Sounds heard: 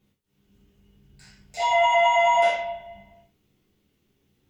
bell ringing